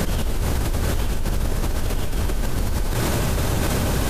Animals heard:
Red-eyed Vireo